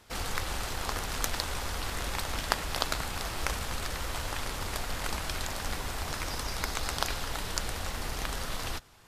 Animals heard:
Chestnut-sided Warbler